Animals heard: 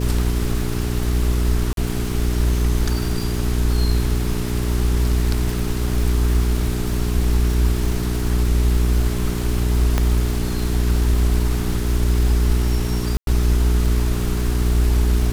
Black-throated Green Warbler, Hermit Thrush